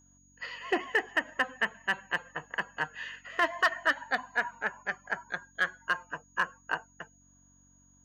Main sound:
laughter